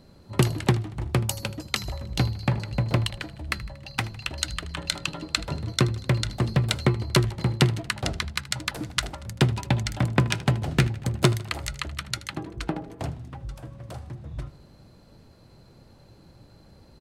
Trash drumming at Sark Roots Festival 2016 (pt9)
Trash drumming at Sark Roots Permaculture Festival 2016.
Recording of a set of interesting recycled objects mounted on scaffolding in the middle of the festival site. Recorded whilst festival was in full swing around the wildly improvising (mostly) amateur drummers on Saturday night
Recorded with a Tascam DR-40 portable recorder. Processing: EQ, C6 multi-band compression and L3 multi-band limiting.
Drumming, Festival, Roots, Sark, Trash